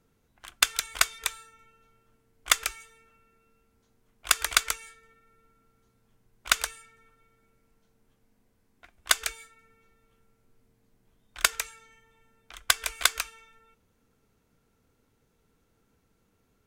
Zapper Trigger
This is the sound of the the NES light zapper's trigger.
clicks, loaded, nes, nintendo, spring, trigger, videogame, zapper